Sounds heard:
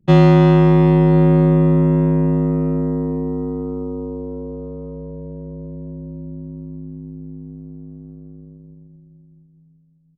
keyboard (musical), musical instrument, music